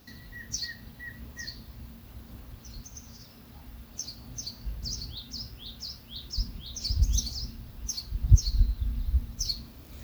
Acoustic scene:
park